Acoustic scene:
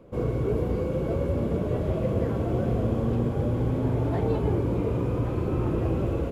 subway